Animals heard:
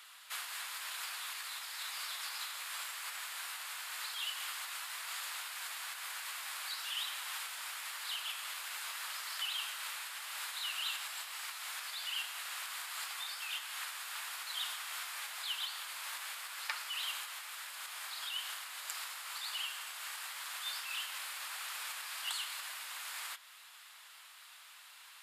Ovenbird, Red-eyed Vireo